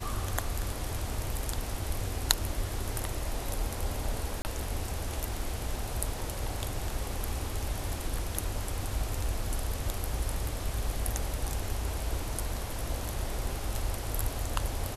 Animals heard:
American Crow